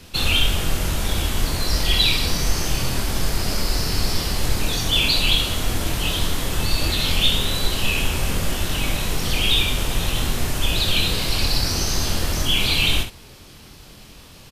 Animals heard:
Black-throated Blue Warbler, Eastern Wood pewee, Pine Warbler, Red-eyed Vireo, Wood Thrush